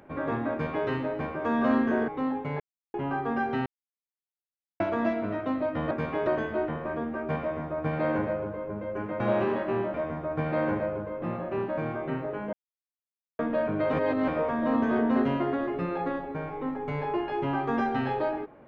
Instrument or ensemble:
solo piano